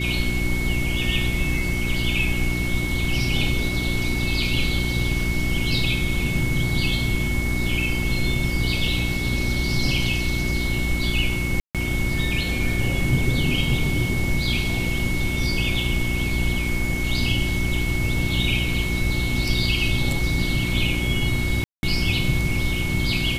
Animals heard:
Hermit Thrush, Ovenbird, Red-eyed Vireo